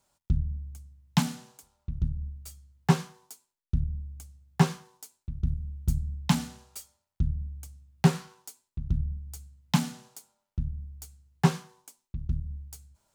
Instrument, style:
drum kit, hiphop